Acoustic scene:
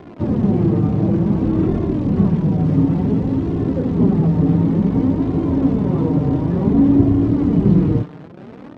bus